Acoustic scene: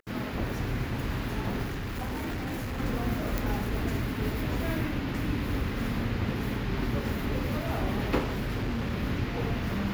subway station